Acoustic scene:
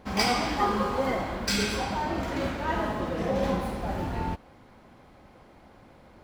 cafe